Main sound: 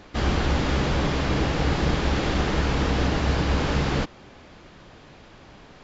fan